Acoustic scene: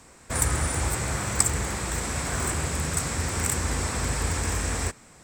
street